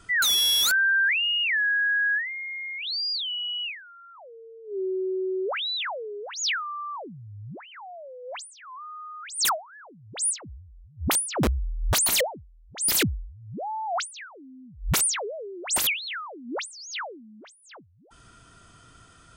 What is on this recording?
sweep03 careful
Sweeps created in SuperCollider, controlled the movement of the mouse.
electronic, sound, supercollider, sweep